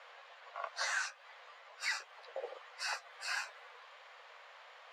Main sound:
sniff